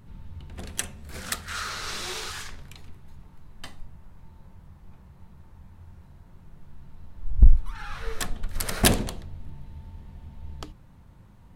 door open close suction air tight
recorded with zoom h4n. door opening and closing to outside. suction/air tight motion